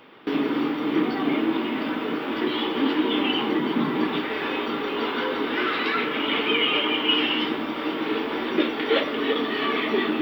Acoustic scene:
park